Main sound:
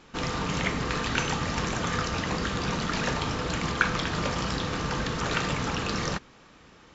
pump